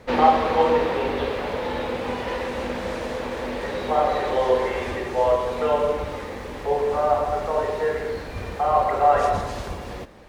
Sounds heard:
train, rail transport, vehicle